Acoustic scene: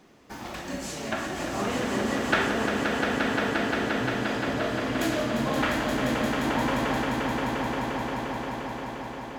crowded indoor